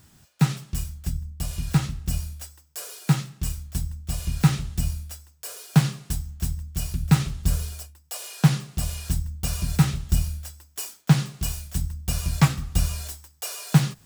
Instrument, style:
drum kit, hiphop